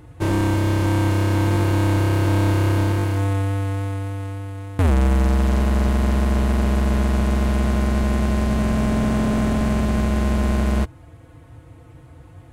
Digital Noise Feedback
A digital noise sound. Synthesized using a free vsti instrument. Can be used for horror/sci-fi movies and other media.
digital, effect, sound, sci-fi, synthesizer, synthetic, noise, feedback